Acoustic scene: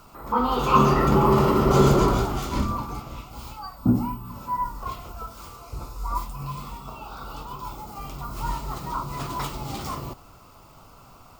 elevator